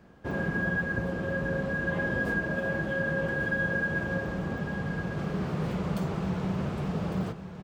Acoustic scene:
subway station